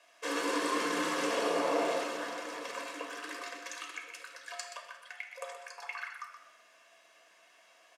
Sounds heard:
toilet flush, domestic sounds and home sounds